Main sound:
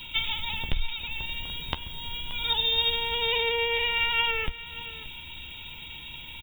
mosquito